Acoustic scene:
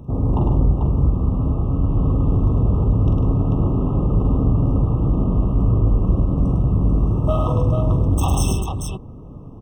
car